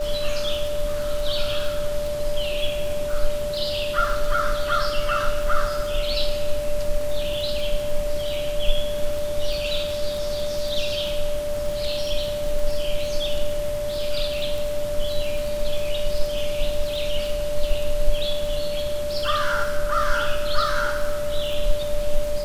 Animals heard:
American Crow, Ovenbird, Red-eyed Vireo